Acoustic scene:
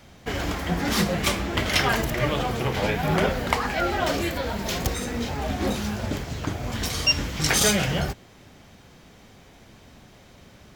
crowded indoor